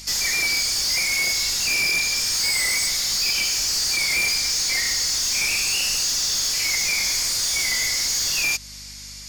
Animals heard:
Hauxwell's Thrush, unidentified bird